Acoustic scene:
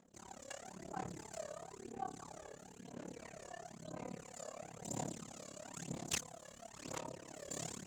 cafe